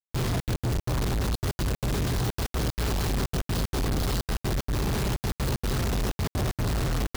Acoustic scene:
car